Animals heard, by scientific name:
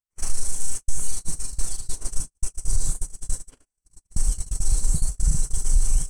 Amphipsalta zelandica